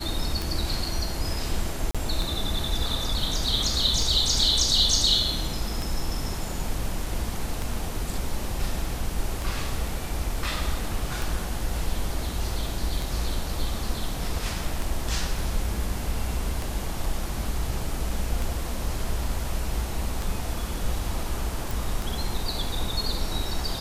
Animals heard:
Ovenbird, Winter Wren